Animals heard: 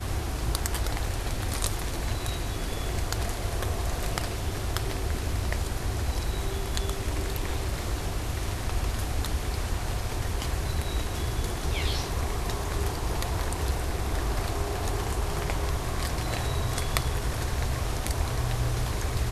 Black-capped Chickadee, Gray Catbird